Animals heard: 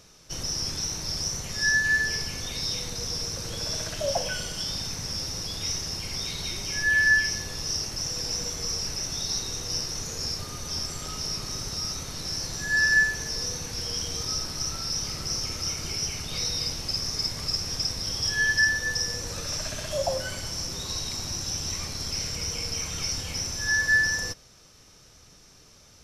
Olive Oropendola, Piratic Flycatcher, Undulated Tinamou, White-winged Becard, unidentified bird